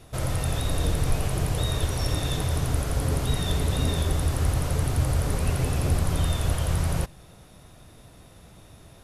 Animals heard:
Blue Jay, Red-winged Blackbird